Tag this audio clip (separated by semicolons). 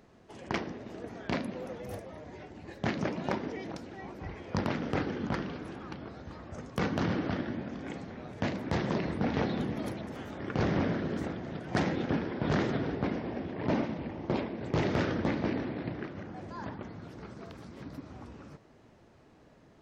city; fireworks; loud; bang; pyrotechnics; walking; crowd; field-recording; gunshots; explosions